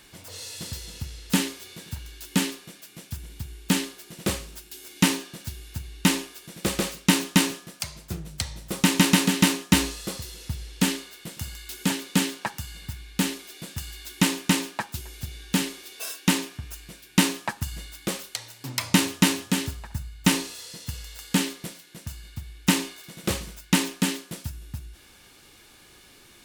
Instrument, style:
drum kit, latin